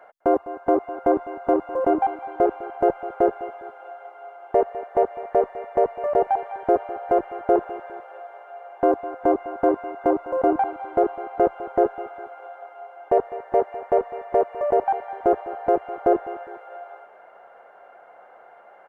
112bpm Catchy Reverb Synth Loop
A little wet synth riff I found in my loops folder. Has a bit of swing to it, loops. Made in Logic. Chords/melody part.
ambient, bounce, chord, chords, club, dance, delay, drop, echo, edm, effect, electro, electronic, fx, house, keyboard, keys, loop, melodic, melody, minimal, progression, reverb, reverby, synth, techno, trance